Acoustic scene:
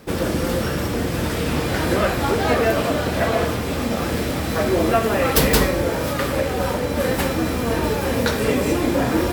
restaurant